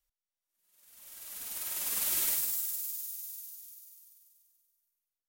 angry snake hiss pass long<CsG>
granular passby. Created using Alchemy synth
alchemy, digital, effect, passby, scifi, sounddesign, whoosh